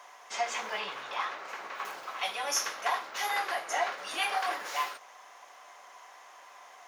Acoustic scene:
bus